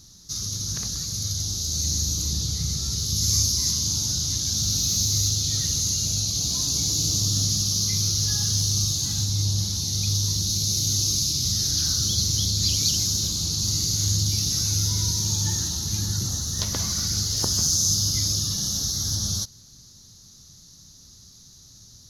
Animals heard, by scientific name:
Magicicada cassini